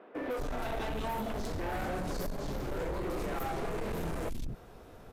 LAX Hilton Lobby
Begins with an elevator ride to the first floor lobby of the LAX Airport Hilton. Recorded with an Edirol-R9.
hotel-lobby, field-recording